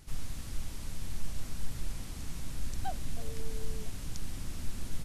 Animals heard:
Hawaiian Petrel